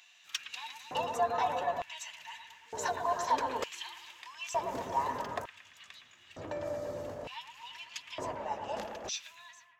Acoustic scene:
car